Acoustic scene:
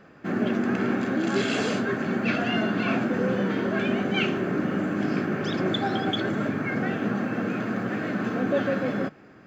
residential area